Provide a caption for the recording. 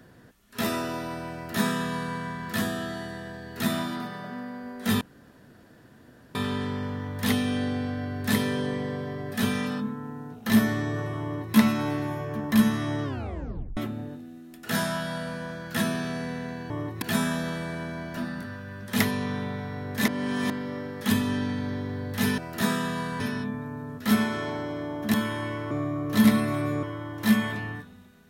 Three chords of a guitar played repetedly